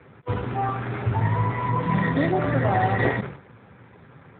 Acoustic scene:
cafe